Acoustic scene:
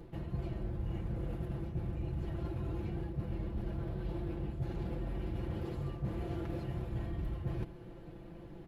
car